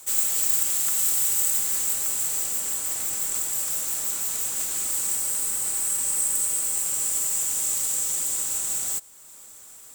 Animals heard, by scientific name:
Tettigonia cantans